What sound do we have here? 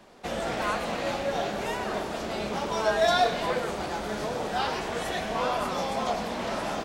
airport waiting area busy2
airport waiting area busy
airport, area, waiting, busy